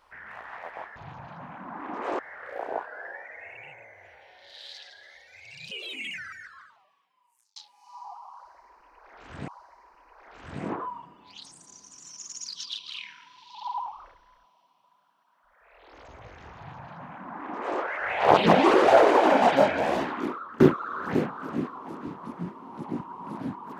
ESERBEZE Granular scape 43
16.This sample is part of the "ESERBEZE Granular scape pack 3" sample pack. 4 minutes of weird granular space ambiance. Close encountering with aliens.
effect, space